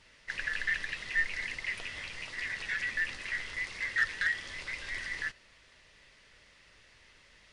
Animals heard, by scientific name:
Boana bischoffi, Sphaenorhynchus surdus